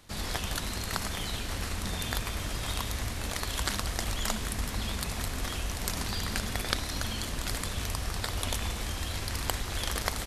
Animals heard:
Black-capped Chickadee, Eastern Wood-Pewee, Red-eyed Vireo